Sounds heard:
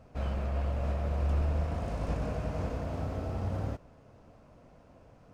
alarm, truck, motor vehicle (road), vehicle